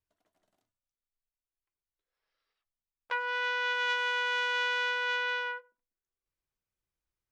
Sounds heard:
trumpet, brass instrument, musical instrument, music